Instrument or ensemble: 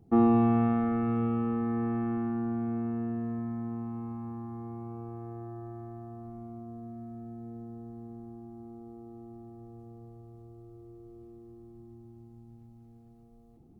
grand piano